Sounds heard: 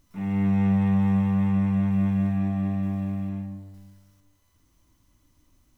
bowed string instrument, musical instrument, music